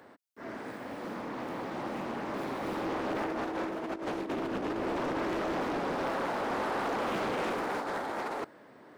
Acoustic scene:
residential area